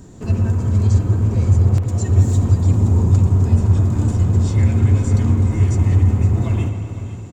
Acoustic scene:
car